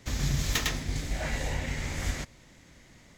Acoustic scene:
elevator